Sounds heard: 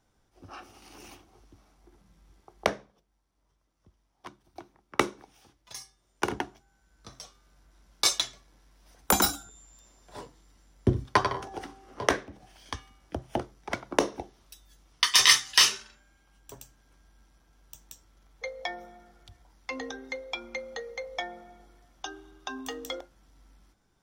cutlery dishes, phone ringing